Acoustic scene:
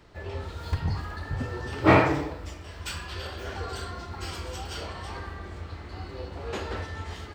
restaurant